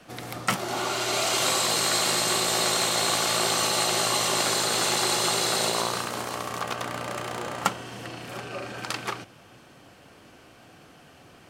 grinding beans
This is a recording of a barista grinding coffee beans at the Folsom St. Coffee Co. in Boulder, Colorado. It includes pouring the beans out of a bag and running the electric grinder.